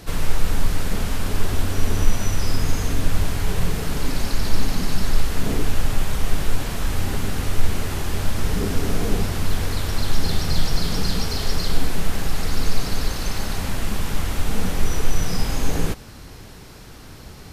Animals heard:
Black-throated Green Warbler, Ovenbird, Swamp Sparrow